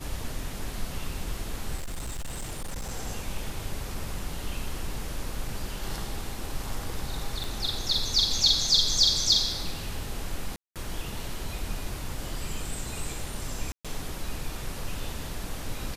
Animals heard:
Blackburnian Warbler, Ovenbird, Red-eyed Vireo